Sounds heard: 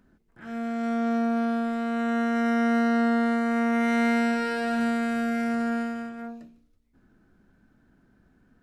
bowed string instrument, musical instrument, music